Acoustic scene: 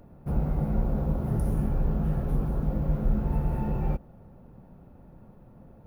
elevator